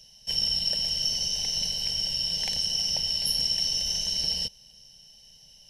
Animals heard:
White-eared Ground-Sparrow